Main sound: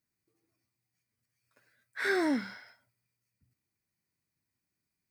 sigh